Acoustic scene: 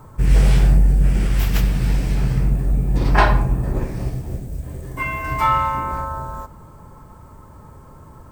elevator